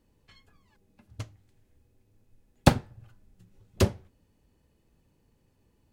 A sound of a door of a locker in the kitchen.